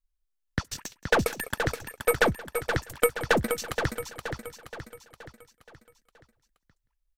freaky beat mix
Freaky little electronic beat.